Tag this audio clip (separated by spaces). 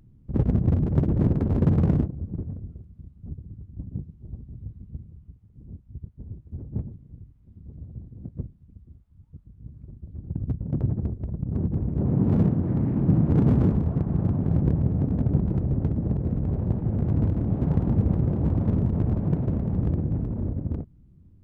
clippedlife dr-40 field-recording porto tascam wind